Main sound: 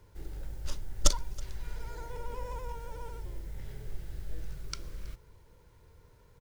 mosquito